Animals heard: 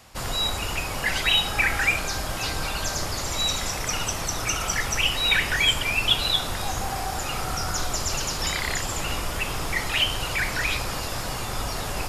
Variable Sunbird, Yellow Bishop